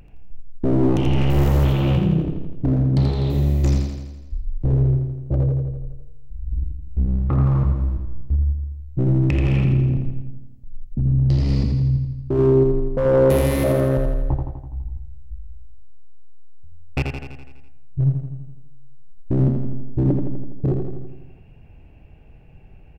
NordSyncRandCharge120BPMPhrase
Harsh, dark, evolving effect loop based on syncing oscilators to a 120 BPM clocked random LFO in a Clavia Nord Modular synth.
bleep, synth, loop, evolving, distorted, harsh, clavia, 120bpm, dark, fx, slow, modular, nord